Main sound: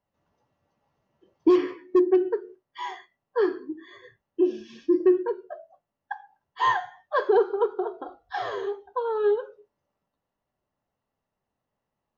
laughter